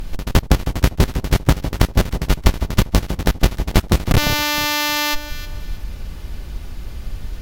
Drumloops and Noise Candy. For the Nose